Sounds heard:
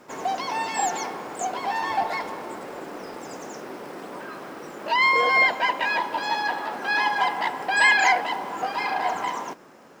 bird vocalization and bird call and bird song, bird, wild animals, animal